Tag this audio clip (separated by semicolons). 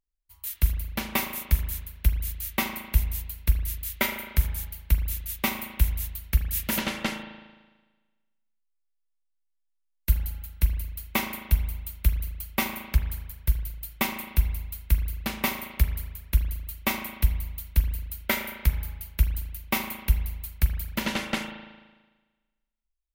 drum-loop; drums; groovy; percs; percussion-loop; percussive; quantized; sticks